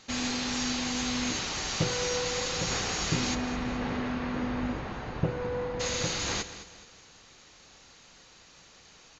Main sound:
slide rail